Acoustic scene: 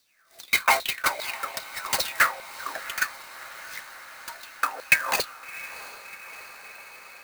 kitchen